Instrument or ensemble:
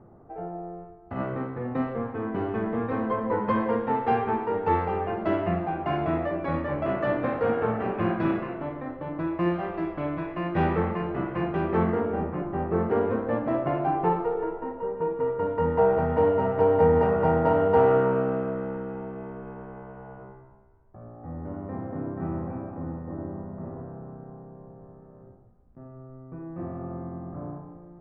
solo piano